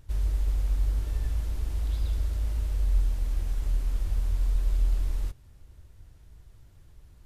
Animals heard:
Alder Flycatcher, Blue Jay